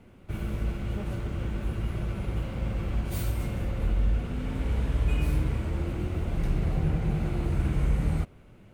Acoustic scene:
bus